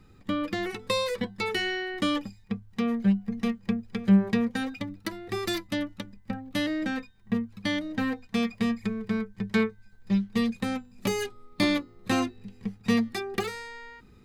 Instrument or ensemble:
acoustic guitar